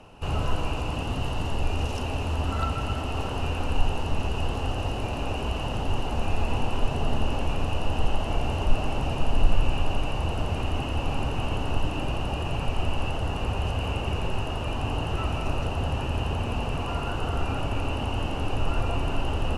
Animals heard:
Canada Goose